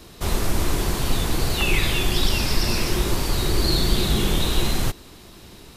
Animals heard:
Black-throated Blue Warbler, Veery